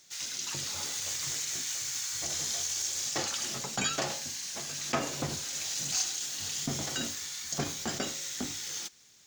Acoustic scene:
kitchen